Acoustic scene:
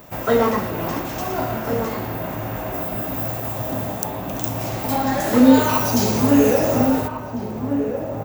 elevator